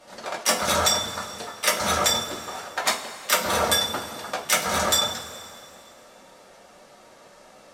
snowmobile false starts pulling cord1 nothing
snowmobile false starts pulling cord nothing
cord, false, pull, snowmobile, starts